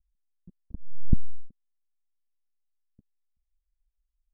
created by importing raw data into sony sound forge and then re-exporting as an audio file.
harsh, glitches